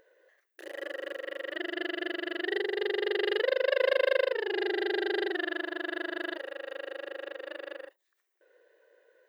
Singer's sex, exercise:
female, arpeggios